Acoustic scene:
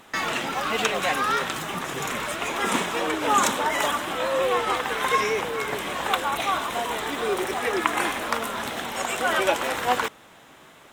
park